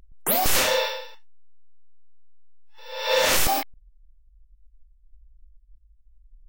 Sudden Teleportation
shot, sci-fi, teleportation, laser, disappear, effect, spaceship, scifi, space, digital, alien, teleport, signal